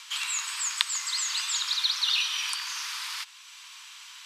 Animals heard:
Black-and-white Warbler, Black-throated Green Warbler, Red-eyed Vireo, Yellow-rumped Warbler